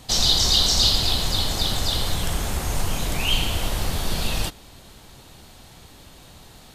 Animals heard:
Black-and-white Warbler, Great Crested Flycatcher, Ovenbird, Red-eyed Vireo